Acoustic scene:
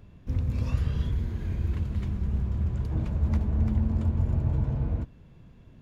car